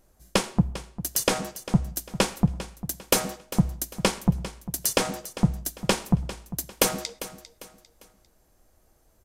loop de bateria
bateria, de, loop